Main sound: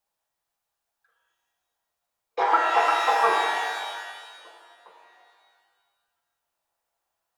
cough